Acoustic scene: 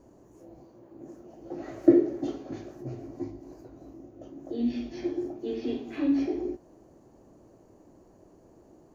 elevator